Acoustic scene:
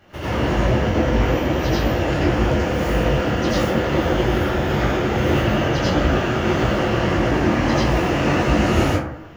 street